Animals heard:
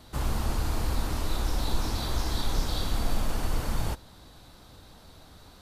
Dark-eyed Junco, Ovenbird, Pine Warbler